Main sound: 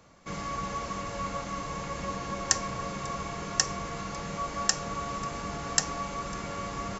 valve